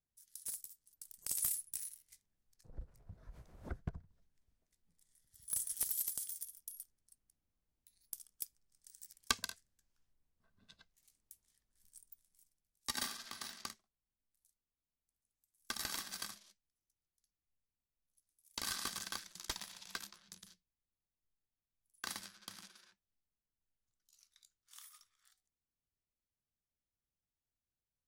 I drop some coins on a metallic surface, move them, do things to them, unspeakable things.
Recorded with Zoom H2. Edited with Audacity.
bash, bashing, crash, drop, fall, falling, metallic, metals, money, nickle, pling, rolling, smash, zoom, zoom-h2